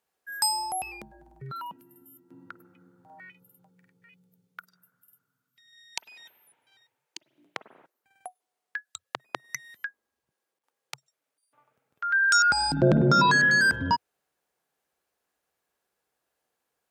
A recording I made with VCV Rack.
aleatoric, digital, percussion, percussive, random, randomness, sparse, synth, synthesizer